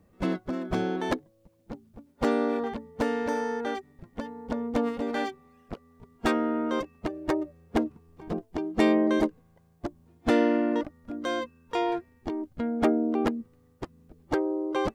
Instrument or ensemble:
acoustic guitar